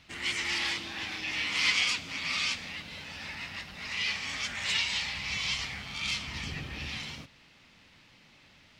About 15 seconds of a large flock of cockatoos flying overhead and cawing while (trying) to interview people in Mapoon, Queensland.